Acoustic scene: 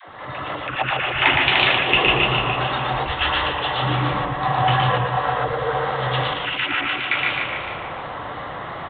restroom